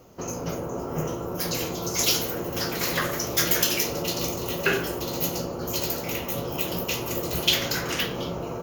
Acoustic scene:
restroom